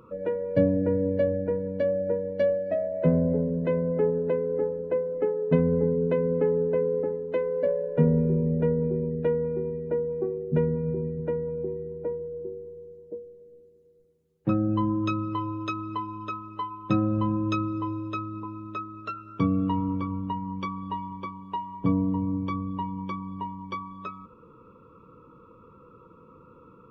relaxation music #37
Relaxation Music for multiple purposes created by using a synthesizer and recorded with Magix studio.
repetative, harp, meditative